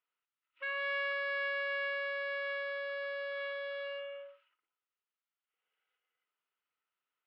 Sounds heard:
wind instrument and woodwind instrument, musical instrument, music